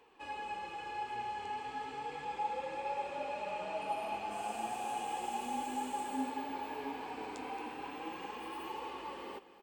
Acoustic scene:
subway station